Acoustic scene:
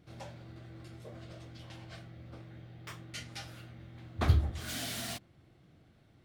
restroom